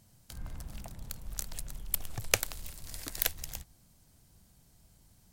fs-rippingbark
Dried tree bark being ripped and broken by hand. Recorded on Zoom H4. Light compression.
bark, tree